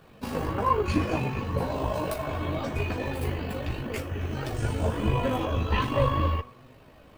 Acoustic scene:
park